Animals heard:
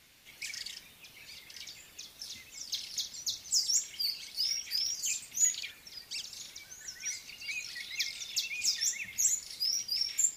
Amethyst Sunbird